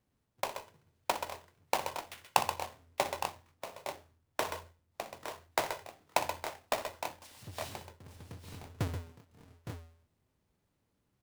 Walking in High Heels
boots, concrete, feet, floor, foley, foot, footstep, footsteps, heels, high, shoes, step, steps, walk, walking